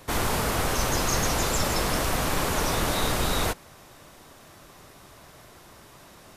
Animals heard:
Mountain Chickadee, Wilson's Warbler